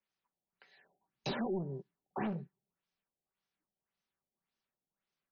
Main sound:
throat clearing